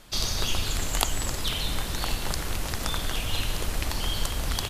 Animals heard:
Blackburnian Warbler, Red-eyed Vireo, Scarlet Tanager